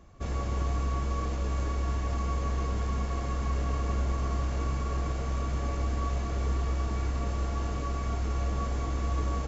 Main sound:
fan